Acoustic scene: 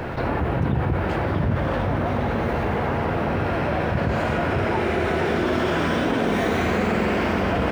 street